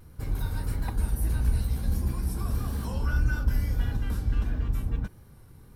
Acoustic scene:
car